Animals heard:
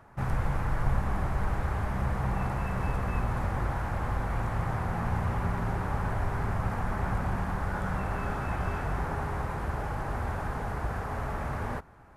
Tufted Titmouse